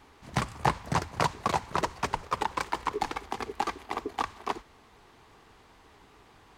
Hevoset ohi, kaviot / Two horses passing by at a trot on asphalt, hooves clattering
Kaksi hevosta ravaa ohi asfaltilla, kavioiden kopsetta.
Paikka/Place: Suomi / Finland / Kitee, Sarvisaari
Aika/Date: 12.07.1982
Hooves, Steps, Horses, Suomi, Ravi, Trot, Hevonen, Kaviot, Askeleet, Tehosteet, Clatter, Yleisradio, Finland, Yle, Hevoset, Field-recording, Soundfx, Trotting, Kopse, Finnish-Broadcasting-Company